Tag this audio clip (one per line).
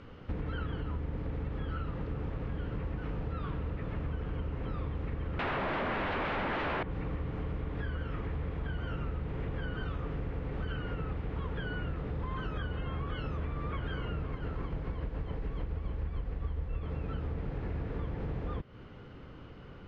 field-recording
flickr
harbour
ijmuiden
netherlands
northsea
seagulls
ship
ships